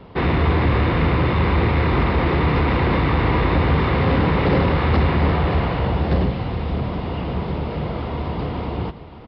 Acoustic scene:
subway